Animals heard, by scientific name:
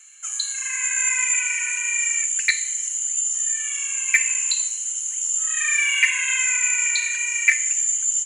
Dendropsophus nanus, Leptodactylus labyrinthicus, Physalaemus albonotatus, Pithecopus azureus